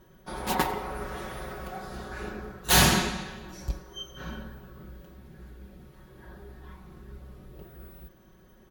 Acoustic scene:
elevator